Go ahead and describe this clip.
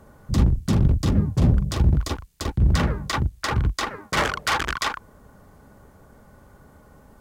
MR MorningTechno 06
Crunchy lofi overdriven analog drum loop, created with old Univox drum machine and FX.,
Crunchy, Jump-Up, Odd, Grime, Distorted, Analog, Lofi